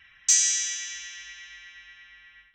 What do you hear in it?
Exotic Electronic Percussion46
electronic, exotic, percussion